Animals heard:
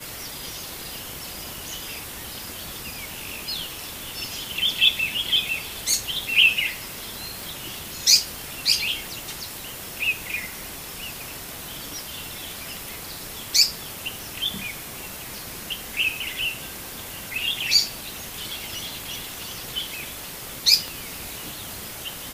Common Bulbul